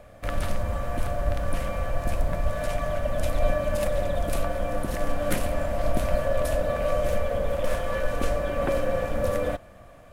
Sunday Walk
walk on Sunday with the sound of church bells in the background.
recorded with Zoom 4Hn.
sound, church-bell, footsteps, soundscape, walk, birds, field-recording, Weimar-Germany, bus-stop, street, ambient, Sunday, Weimar